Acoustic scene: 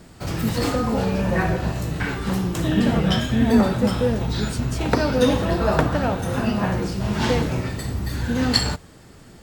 restaurant